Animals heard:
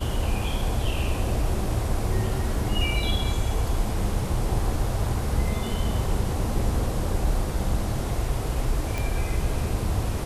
Scarlet Tanager, Wood Thrush